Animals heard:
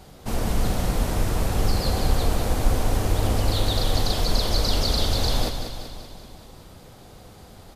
American Goldfinch, Ovenbird